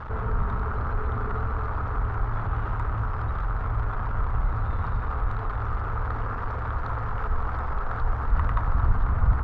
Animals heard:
Red-winged Blackbird